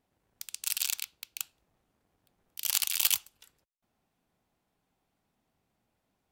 Spaghetti being snapped FOODIngr
Dry spaghetti being snapped.
bone, crack, food, FOODIngr, ingredients, OWI, snap, Spaghtetti, stick